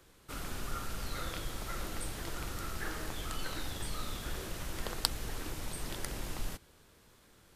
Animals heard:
American Crow, Red-winged Blackbird